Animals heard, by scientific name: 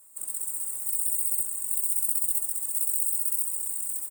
Tettigonia viridissima